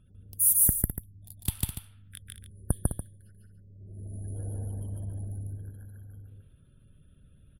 This sound is a recording of the opening of a can of soda, we can hear the sound of the metal lid and then the soda gas.